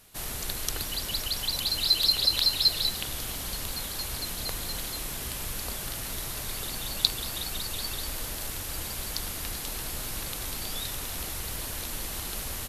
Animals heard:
Hawaii Amakihi